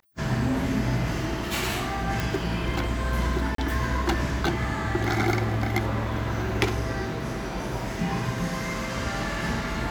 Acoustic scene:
cafe